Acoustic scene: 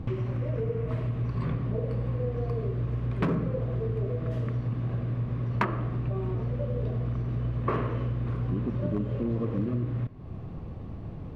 restaurant